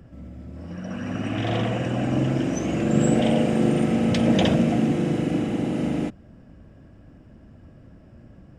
Truck-Diesel 07Dodge Inside
diesel, inside